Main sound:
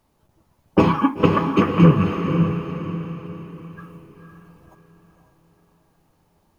throat clearing